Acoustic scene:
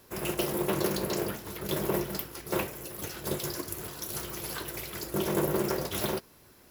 kitchen